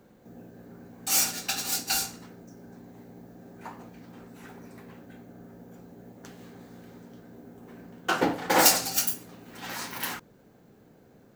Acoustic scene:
kitchen